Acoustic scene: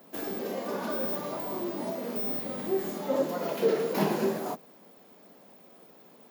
cafe